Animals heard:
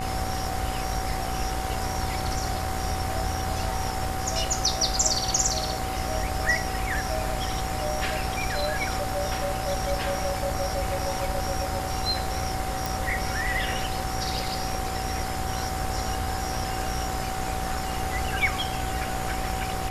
Emerald-spotted Wood-Dove, Variable Sunbird